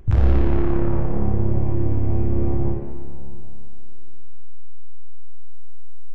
Angry Boat 4
My take on the epic and ominous orchestral "BRRRRRRRRRM" sound often found in movie trailers, such as Inception, Shutter Island and Prometheus. I've nicknamed it the 'Angry Boat'.
This is Angry Boat sound 4, which has a digital distortion effect to give it a more robotic sound.
Made with Mixcraft.
angry-boat, BRRRRRRRRRRRRM, distortion, epic, horn, Inception, movie-trailer, ominous, Prometheus, Shutter-Island, strings, tension, trailer-music